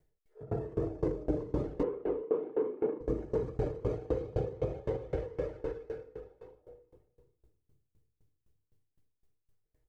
Space monster Roar
Roar of an other worldly monster
Recordist Peter Brucker / recorded 5/20/2018 / shotgun microphone / edited in Logic Pro X
alien, creature, horror, monster, roar, sci-fi, snarl, space, war